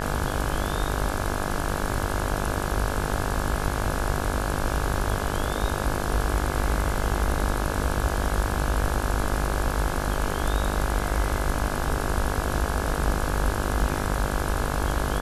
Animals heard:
Eastern Wood-Pewee